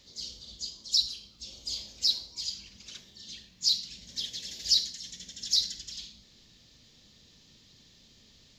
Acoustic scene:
park